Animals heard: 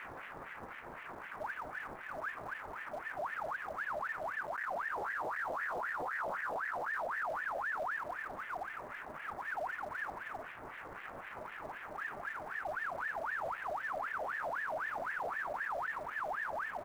Blackburnian Warbler